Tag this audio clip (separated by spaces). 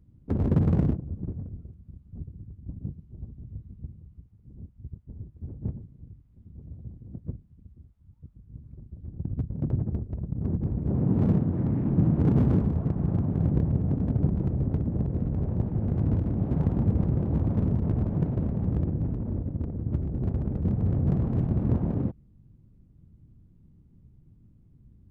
clippedlife dr-40 field-recording porto tascam wind